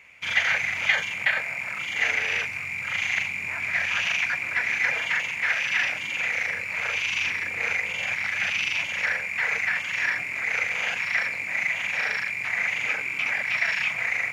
20160526 frogs.close.13
Frog and cricket chorus. Primo EM172 capsules into FEL Microphone Amplifier BMA2, PCM-M10 recorder. Recorded near Torrejon el Rubio (Caceres, Spain)
crickets, ambiance, pond, river, marsh, nature, field-recording, croaking, night, spring, frogs